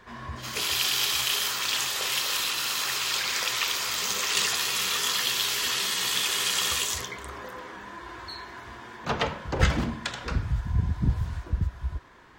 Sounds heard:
door open close, running water